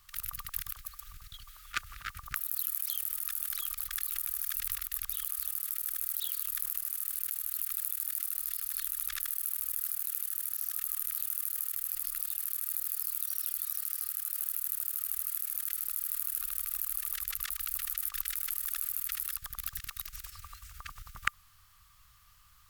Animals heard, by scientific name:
Conocephalus fuscus